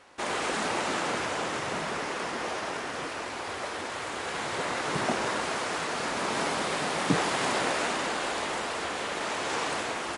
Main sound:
waves